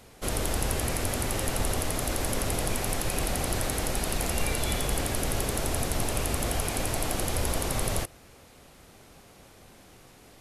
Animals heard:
Wood Thrush